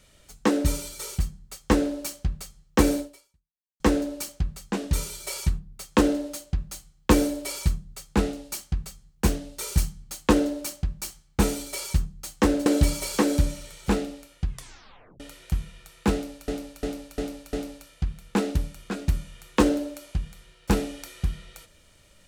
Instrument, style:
drum kit, rock